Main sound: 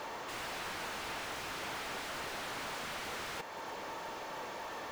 pump